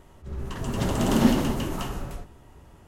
automatic elevator door
Automatic-door, campus-upf, close, mechanic, open